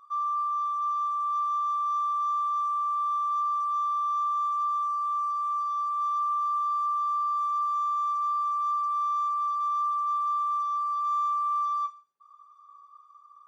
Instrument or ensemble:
baroque soprano recorder